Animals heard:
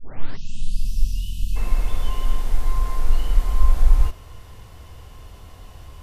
Hermit Thrush, Northern Parula